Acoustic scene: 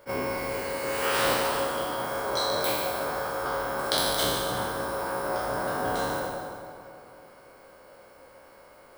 elevator